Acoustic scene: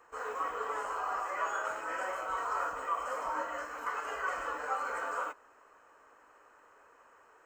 cafe